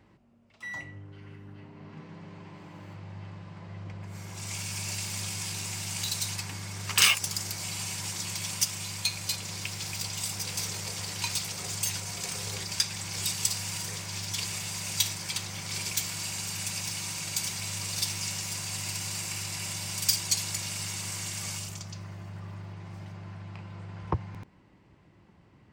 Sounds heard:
cutlery dishes, microwave, running water